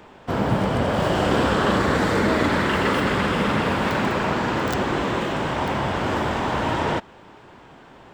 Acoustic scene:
street